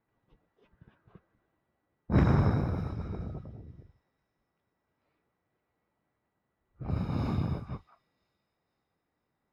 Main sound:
sigh